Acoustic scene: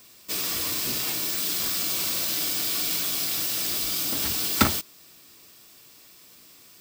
kitchen